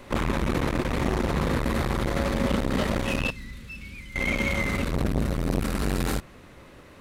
Traffic nearby
Traffic and city noises recorded with Zoom h4 in front of the road and without moving.
Cars, City, Film, Highway, Public, Road, Street, Traffic